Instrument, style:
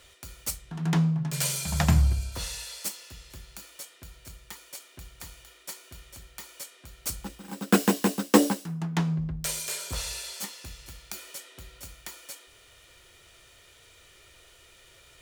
drum kit, latin